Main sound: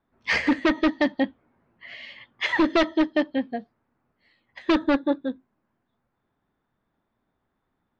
laughter